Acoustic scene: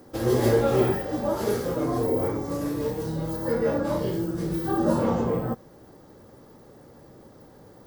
crowded indoor